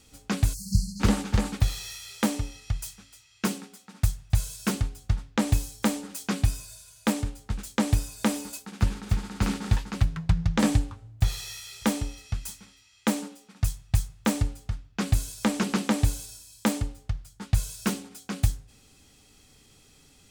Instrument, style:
drum kit, funk